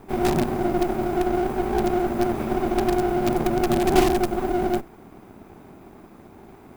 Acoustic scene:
subway